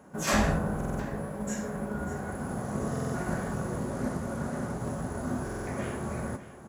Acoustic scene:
elevator